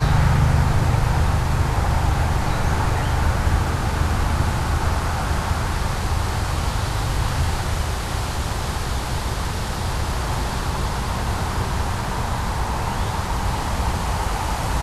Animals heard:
Ovenbird